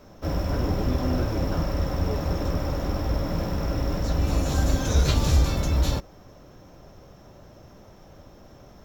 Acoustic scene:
bus